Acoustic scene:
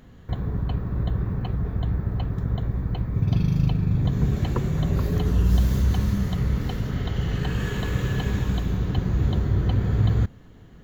car